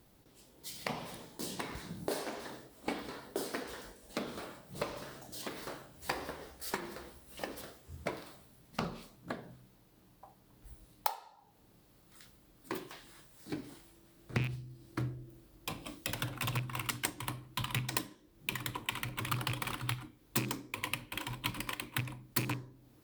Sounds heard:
footsteps, keyboard typing, light switch